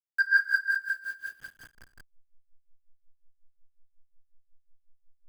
archi sonar 01
I created these pings to sound like a submarine's sonar using Surge (synthesizer) and RaySpace (reverb)
ping, pong, sonar, sub, submarine, synth, synthesized